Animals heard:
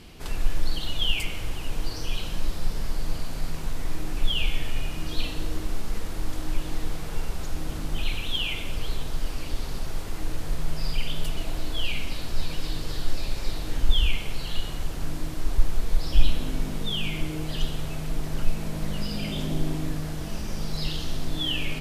American Robin, Black-throated Blue Warbler, Ovenbird, Pine Warbler, Red-eyed Vireo, Veery, Wood Thrush